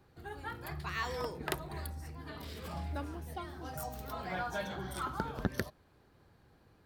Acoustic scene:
crowded indoor